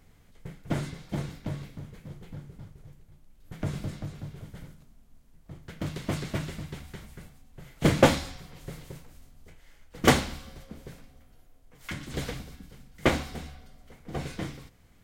a metal chair on hardwood floor: stomping, draging, squeaking
chair, squeaky, furniture, dragging, stomping, metal, floor